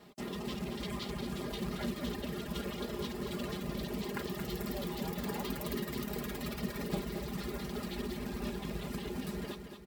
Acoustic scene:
residential area